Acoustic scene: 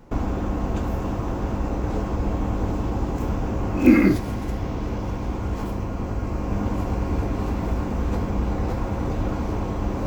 bus